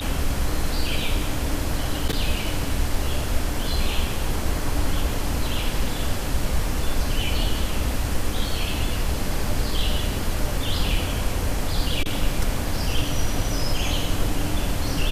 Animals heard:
Black-throated Green Warbler, Red-eyed Vireo